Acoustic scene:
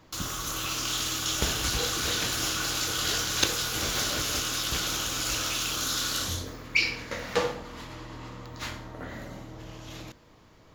restroom